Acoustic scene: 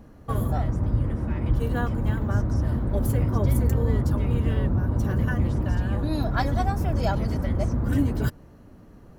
car